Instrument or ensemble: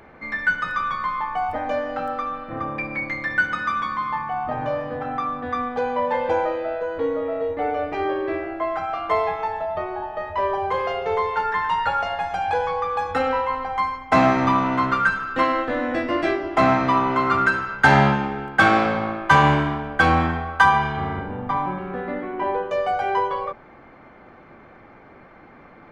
solo piano